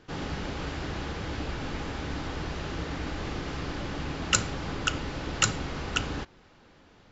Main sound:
valve